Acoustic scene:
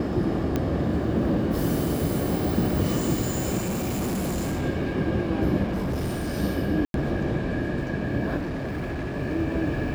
subway